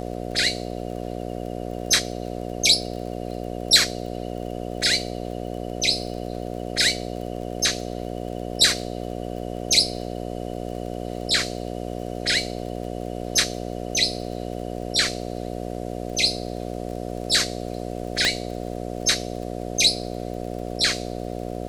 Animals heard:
Black-headed Saltator